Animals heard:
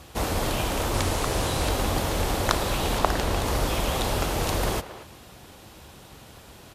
Red-eyed Vireo